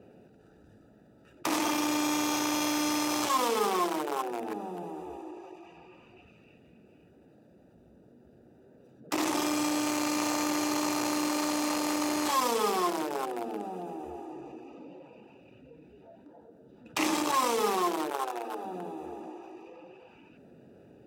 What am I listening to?
Metal Punch 01 Cleaned
robot, motor, machine, pump, spool, hydraulic, robotic, factory, machinery, industrial, mechanical, whir